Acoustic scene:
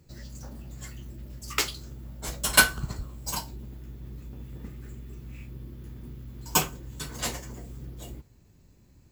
kitchen